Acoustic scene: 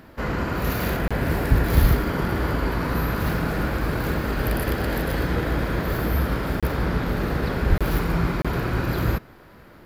street